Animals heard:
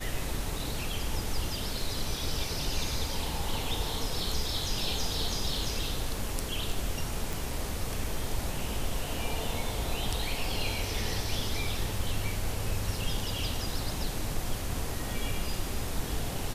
Black-throated Blue Warbler, Chestnut-sided Warbler, Ovenbird, Red-eyed Vireo, Rose-breasted Grosbeak, Veery, Wood Thrush